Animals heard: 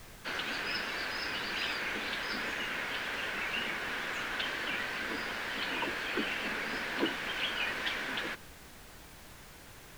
Little Bee-eater